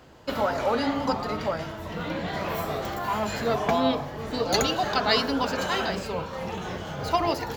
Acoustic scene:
crowded indoor